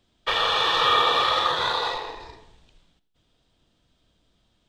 dragon roar big angry
Dragon sound created for a production of Shrek. Recorded and distorted the voice of the actress playing the dragon using Audacity.
angry, beast, big, creature, dragon, huge, monster, roar, vocalization